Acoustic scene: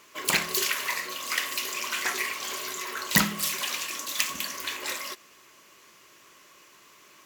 restroom